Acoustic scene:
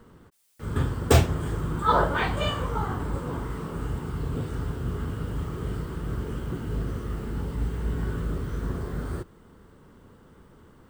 residential area